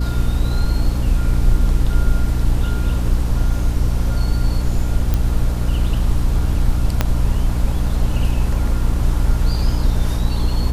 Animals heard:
Black-throated Green Warbler, Eastern Wood pewee, Red-eyed Vireo